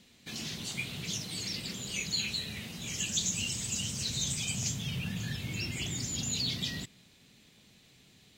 field spring ambiance with lots of birds singing (hoopoe blackcap great-tit serin), occasional planes overheading and dogs barking. Recorded near Carcabuey (Cordoba, S Spain). These files named joyful.spring are cut from a single longer recording an can be pasted together